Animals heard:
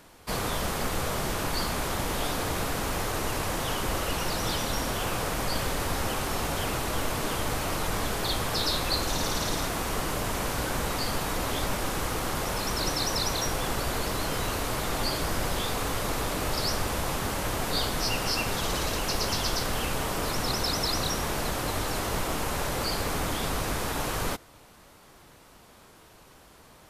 Dusky Flycatcher, Fox Sparrow, MacGillivray's Warbler, Western Tanager, Yellow-rumped Warbler